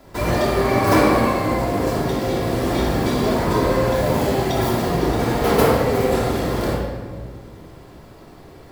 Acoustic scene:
restaurant